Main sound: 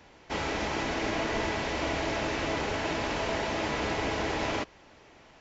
fan